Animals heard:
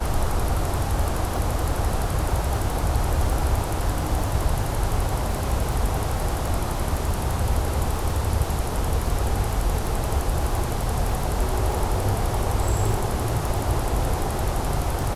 Brown Creeper